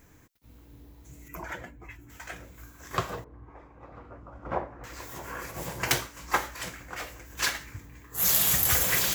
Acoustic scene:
kitchen